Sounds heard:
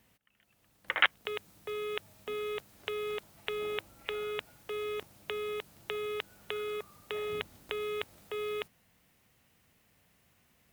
telephone, alarm